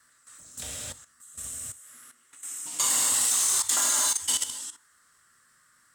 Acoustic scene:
kitchen